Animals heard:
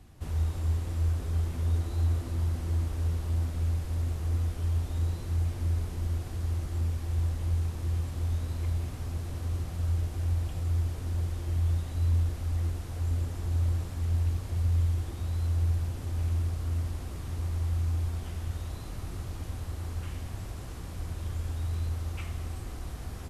Common Grackle